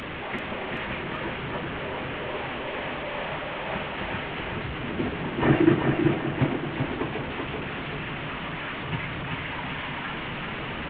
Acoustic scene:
kitchen